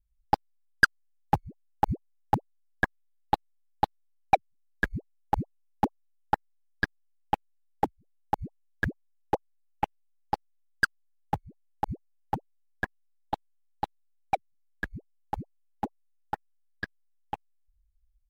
Create a new audi0 track.
Generate > Sine, 100Hz, amplitude : 1, 1m
From 0.00 to 0.20 of the track, apply Fade out effect
From 0.90 to 1.00 of the track, apply Fade in Effect
From 0.00 to 0.20 and 0.30 to 0.45 apply Click Track
From 0.20 to 0.30 apply a Pluck.
Normalize
electro, music, test